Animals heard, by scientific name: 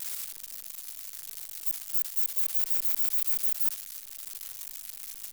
Phaneroptera falcata